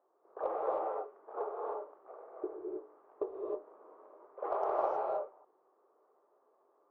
Milking the goat by hand in village